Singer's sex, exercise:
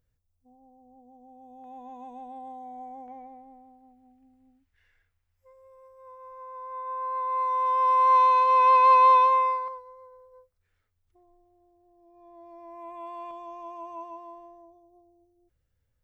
male, long tones